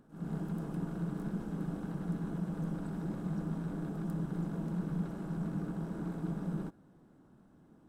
Refrigerator Running recorded from the exterior